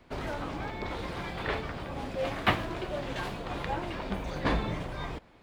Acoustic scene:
crowded indoor